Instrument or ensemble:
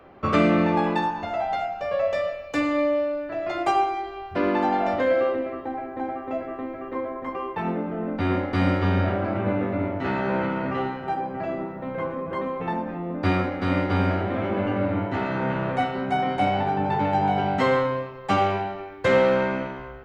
solo piano